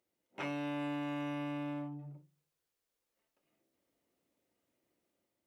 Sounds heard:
bowed string instrument, musical instrument, music